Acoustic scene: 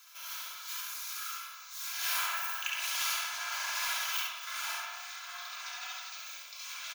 elevator